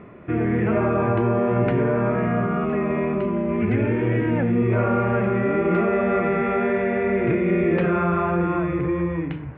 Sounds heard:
singing, human voice